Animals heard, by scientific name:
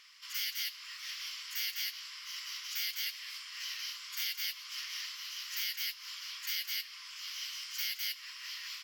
Pterophylla camellifolia